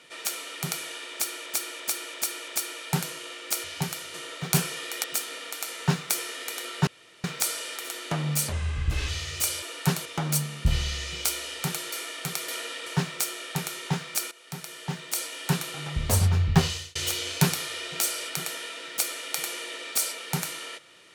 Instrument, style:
drum kit, jazz